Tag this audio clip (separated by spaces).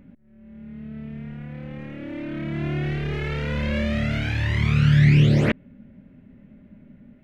axe distortion fuzz guitar phase phasing reverse sweep